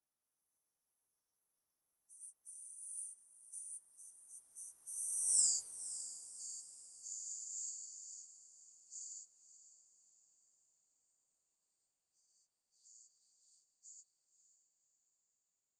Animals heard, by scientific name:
Ctenodecticus ramburi